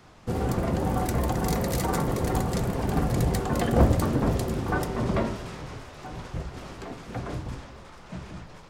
Grist Mill Process Stop
corn, farm, flour, grind, grist, industrial, machine, meal, mill